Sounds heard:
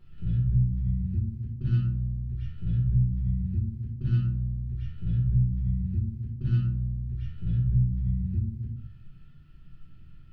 bass guitar, guitar, plucked string instrument, musical instrument, music